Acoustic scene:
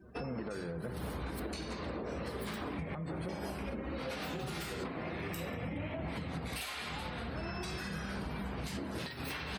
crowded indoor